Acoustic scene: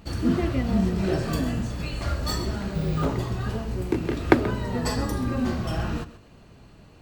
restaurant